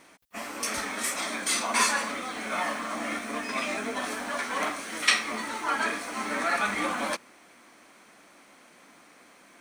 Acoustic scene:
cafe